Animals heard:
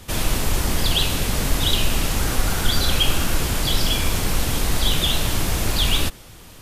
American Crow, Red-eyed Vireo